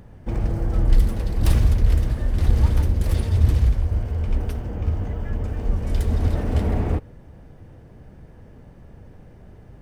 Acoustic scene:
bus